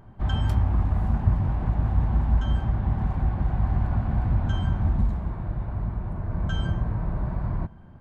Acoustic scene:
car